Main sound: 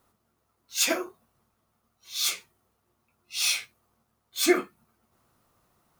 sneeze